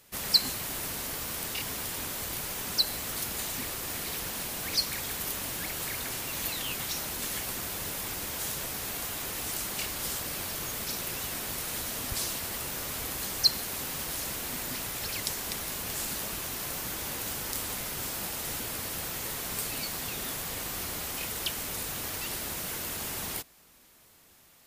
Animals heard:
Northern Crombec